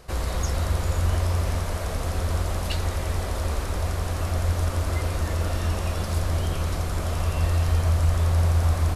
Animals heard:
Red-winged Blackbird